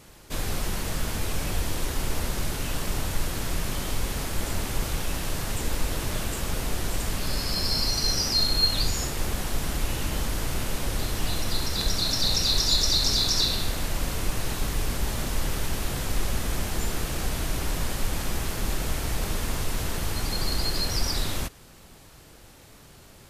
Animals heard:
Black-throated Green Warbler, Ovenbird, Yellow-rumped Warbler